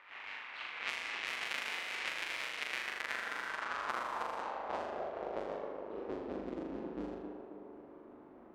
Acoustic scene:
park